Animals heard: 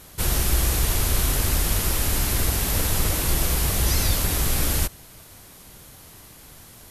Hawaii Amakihi